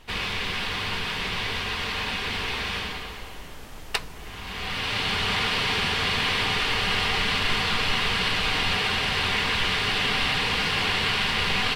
Extractor Sample
This is a sound sample of the Extractor fan above my oven.
extractor, fan